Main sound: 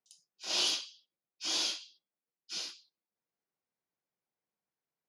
sneeze